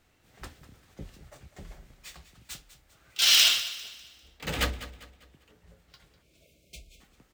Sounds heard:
footsteps, window open close